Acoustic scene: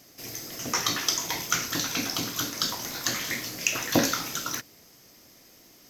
restroom